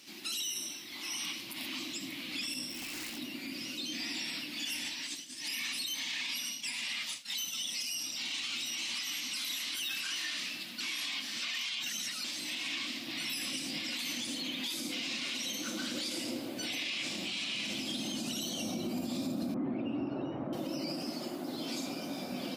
A sound of bird tweets and chirps.
Bird, Chirp, Tweet